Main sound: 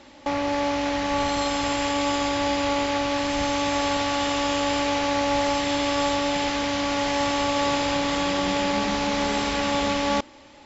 fan